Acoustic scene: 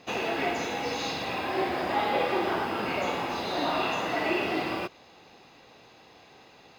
subway station